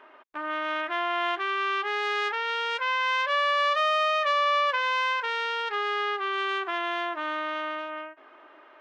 Trumpet - B major
Part of the Good-sounds dataset of monophonic instrumental sounds.
instrument::trumpet
note::B
good-sounds-id::7335
mode::major
Bmajor, good-sounds, neumann-U87, scale, trumpet